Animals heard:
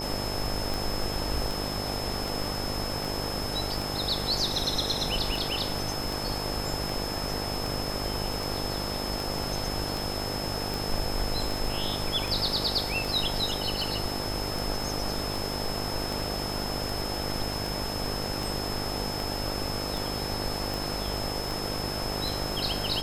Fox Sparrow